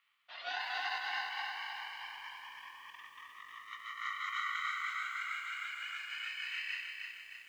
Fade-in, Pitch up
Pitched up long fade-in effect, space ship flying style.
effect, fade-in, pitch, soundesign, spaceship